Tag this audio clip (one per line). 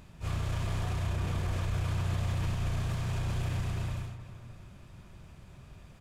campus-upf
car
centre
comercial
glories
mall
motor
park
parking
shopping
UPF-CS13